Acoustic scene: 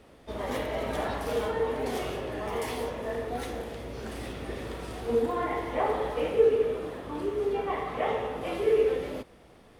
subway station